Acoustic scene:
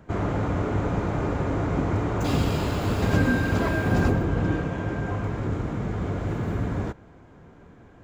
subway